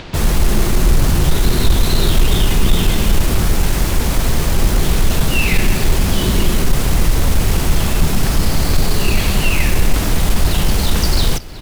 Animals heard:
Ovenbird, Pine Warbler, Veery